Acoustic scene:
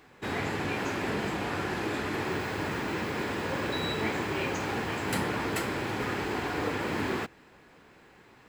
subway station